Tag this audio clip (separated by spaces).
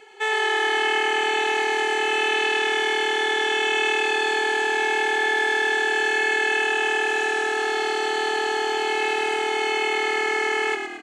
ambient recording syren noise field